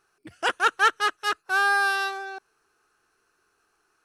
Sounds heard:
laughter, human voice